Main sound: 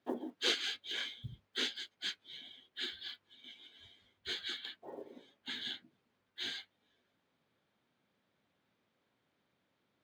sniff